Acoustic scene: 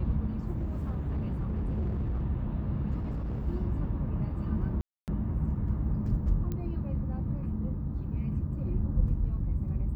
car